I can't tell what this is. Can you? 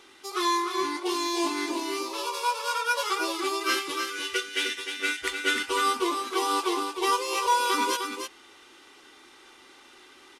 Harmonica Jammin
Date: 29/9/2017
Location: Hamilton, New Zealand
Played this piece with a Marine Band Hohner in the key of C.
This was recorded using Audacity with MacBook Pro's built-in microphone.
I used Audacity's Noise reduction feature to drown out the noise in the
background.